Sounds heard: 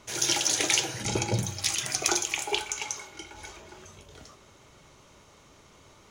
running water